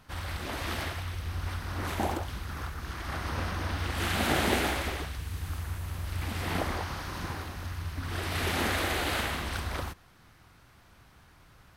Binaural recording of waves on Spanish Banks beach in Vancouver, B.C.